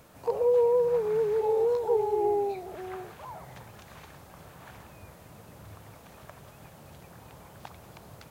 160904 seals at low tide
Seals resting contemplatively on the sandbanks of Scotish Loch Fleet near Dornoch at nearly low tide. Some of them splashing in the heavy tidal flow, others calling lazily.
birds, field-recording, nature, Scotland, seals, water